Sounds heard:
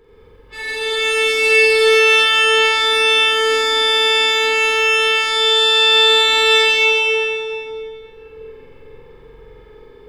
bowed string instrument, musical instrument, music